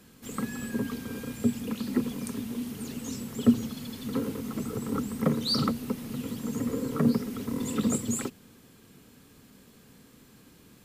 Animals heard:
Superb Starling